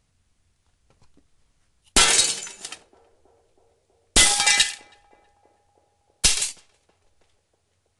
breaking glass (4x)
Recorded with H4 in garage. Plate glass broken with hammer
glass, crash